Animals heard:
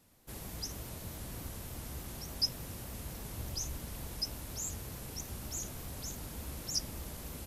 White-crowned Sparrow